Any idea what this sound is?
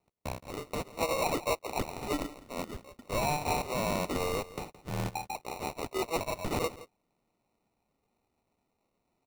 thats no it
YOU LOSE!! one of a series of samples of a circuit bent Speak N Spell.
bent, circuit, circuitbent, glitch, lo-fi, lofi, speak, spell